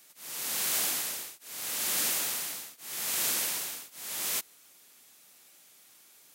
Independent channel stereo white noise created with Cool Edit 96. Envelope effect applied to make a nice neat graphic.